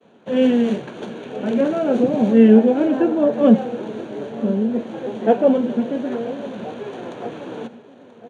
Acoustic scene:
crowded indoor